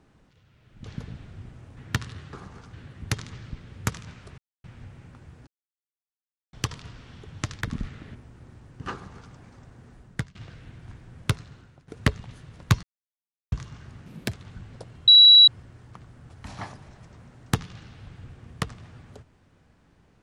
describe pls
Sitting in a gym and recording a basketball practice. No crowd, so primarily just sounds of the ball and shoes.